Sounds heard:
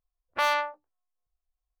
brass instrument, musical instrument, music